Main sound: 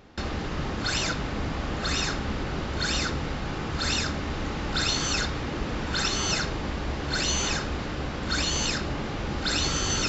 slide rail